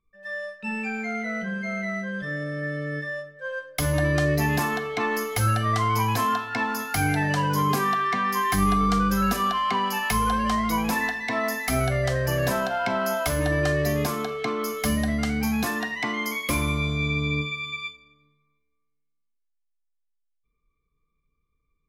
Medieval Life - Minstrels and Jugglers
This small file describes medieval minstrels and jugglers. I invented it for my knight tale and composed it in Musescore. I am happy if you like it!
percussion, history, musicians, guitar, bagpipe, Medieval, entertainment, Knight, minstrels, jugglers, tuba, clarinet, piccolo, Life, fairytale, middle-ages, instrumental